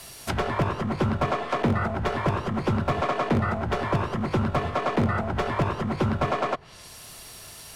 Hardbass
Hardstyle
Loops
140 BPM